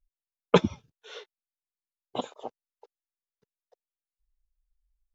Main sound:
cough